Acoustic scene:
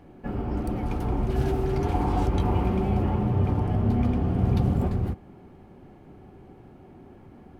bus